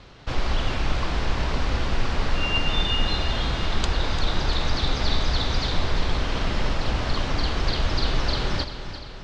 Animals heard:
Hermit Thrush, Ovenbird